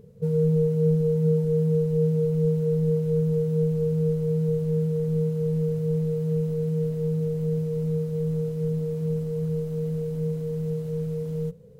Tibetan singing bowl
bowl, singing, Tibetan, Tibetan-singing-bowl